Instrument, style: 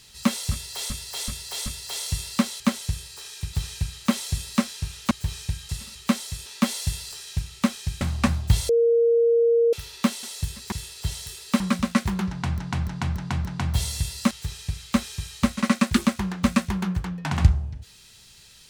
drum kit, rock